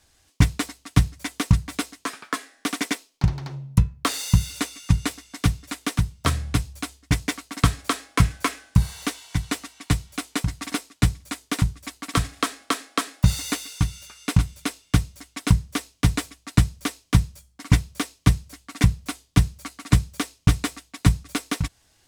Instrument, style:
drum kit, jazz